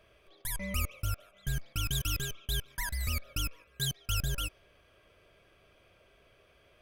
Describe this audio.
FunkySynth Squeaking-hiphop 103bpm
This is a squeaking sequenced synth layered to an organ-like sound.
2 bar, 103 bpm
The sound is part of pack containing the most funky patches stored during a sessions with the new virtual synthesizer FM8 from Native Instruments.